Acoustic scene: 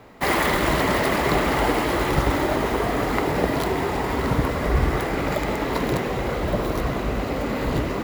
park